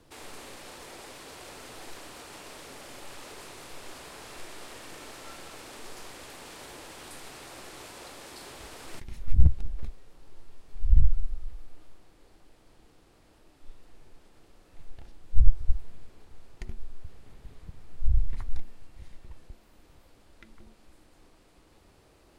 Recorded a rainy day outside my house with Tascam DR-40
Tokyo, Rain, field-recording